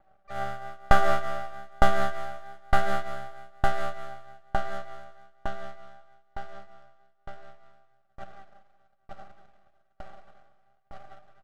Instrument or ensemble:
glockenspiel